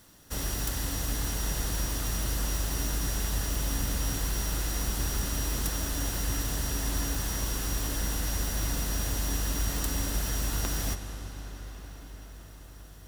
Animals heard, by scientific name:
Poecilimon superbus